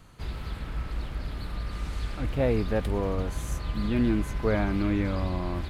2100 AMB NewYork-Unionsquare 2015-04-17 1pm
OKM Binaural recording in New York Unionsquare
cars, city, field-recording, new-york, noise, nyc, square